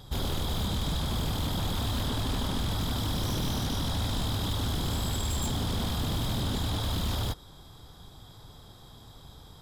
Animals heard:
Cedar Waxwing